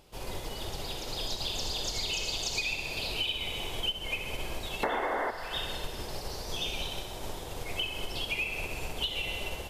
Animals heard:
American Robin, Black-throated Blue Warbler, Black-throated Green Warbler, Ovenbird, Red-eyed Vireo, Wood Thrush